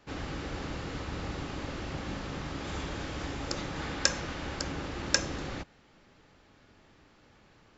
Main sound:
valve